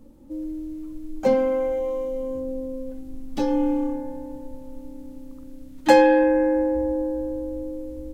Harp Improvisation Just Take the pieces you need Raw from recording
Plucked, Improvisation, Strings, Ethnic